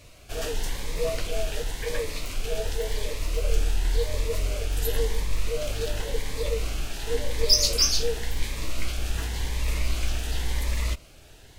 Medium rain and birds on a garden. Recorded with two Earthworks TC30K with a jecklin disk, on a SoundDevices 702.